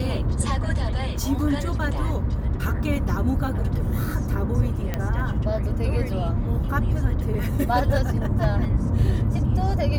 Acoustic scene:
car